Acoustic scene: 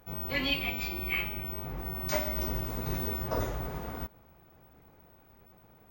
elevator